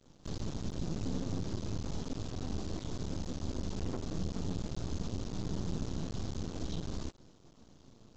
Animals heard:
Flame-rumped Tanager